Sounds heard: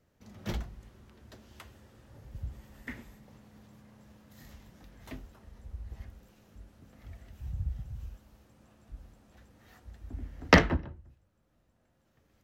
wardrobe drawer open close, window open close